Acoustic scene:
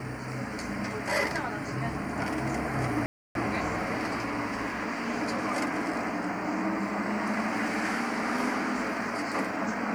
bus